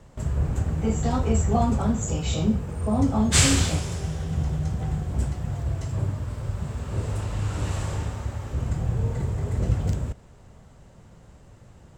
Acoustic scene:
bus